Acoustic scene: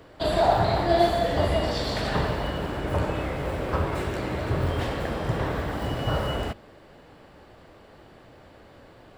subway station